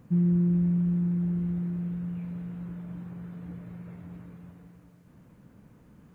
single string plucked medium-loud with finger, allowed to decay. this is string 11 of 23, pitch F3 (175 Hz).